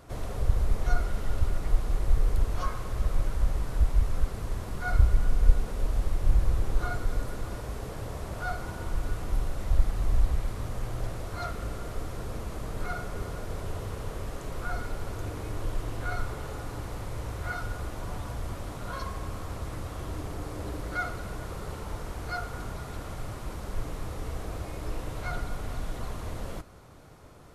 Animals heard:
Canada Goose